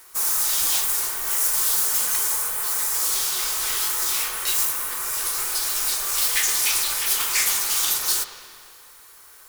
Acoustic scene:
restroom